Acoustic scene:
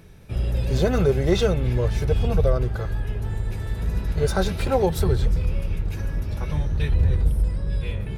car